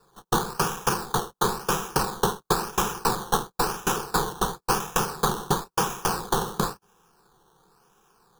Relatively low open/close hi-hats.
110bpm, drumloop, hihat